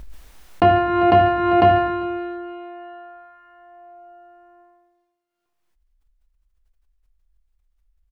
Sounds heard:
piano, keyboard (musical), musical instrument, music